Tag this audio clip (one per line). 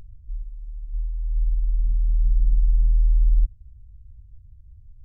bassline
cavern
deep
odds